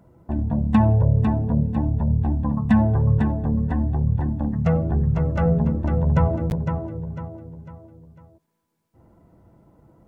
transmission sent yet confused
Space synth delays with guitar. The transmission was sent but it appears to be garbled. We might be receiving a response.
noise, effect, sound-effect, electronic, fx, guitar, wave, sound, space, electric, synth